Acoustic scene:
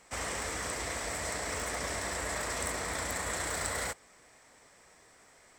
street